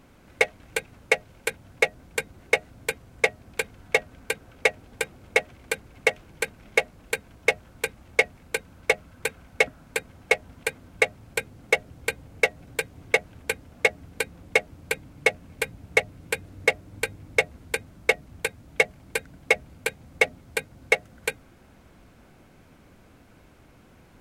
Hazard Lights - 2012 Toyota Tacoma
Toyota Tacoma (2012) hazard lights recorded on a Marantz, with a Sennheiser shotgun mic, from inside the truck cab.